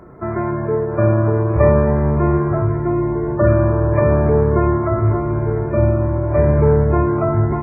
Cuadro hombre 2
ambient, field-recording